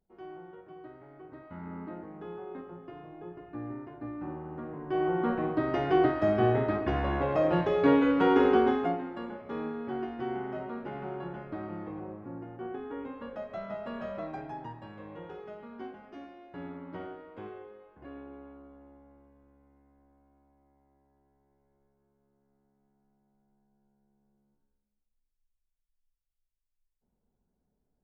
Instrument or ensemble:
solo piano